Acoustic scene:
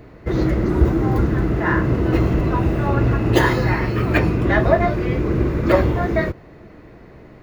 subway